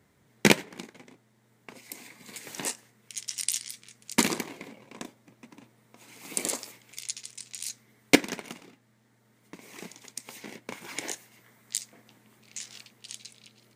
DiceRollingSounds Cardboard
This file contains the sounds of various dice rolling on a cardboard surface. It is less obvious what die type is rolling or the number because of the muting effect of cardboard.
Dice rolling sounds. Number of dice: 1, 5, and 10+ samples. Type of dice: d2 (coin), d4, d6, d8, d10, d12, d20, d100 (two d10's). Rolling surfaces: wood, tile, and glass.
d10, d100, d12, d20, d4, d6, dice, die, game, roll, rolling, rpg, throw, throwing